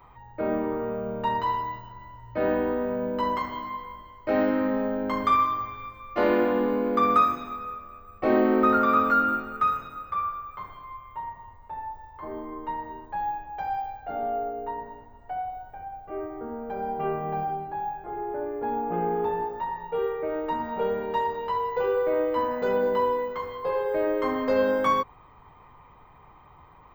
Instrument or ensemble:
solo piano